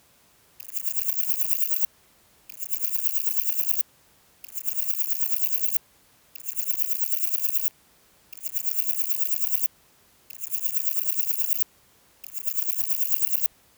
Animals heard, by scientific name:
Parnassiana chelmos